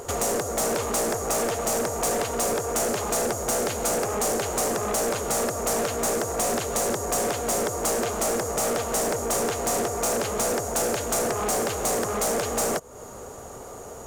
HARD TECHNO BY KRIS DEMO V2
hi did this my sefe on ableton live and made the kick drum from scratch hope u like it :)
bass, bassline, beat, clap, club, dance, hard, hard-bass, hardbeat, hardcore, hard-dance, harder-bass, hard-rave, hard-techno, loop, night-club, rave, techno, tune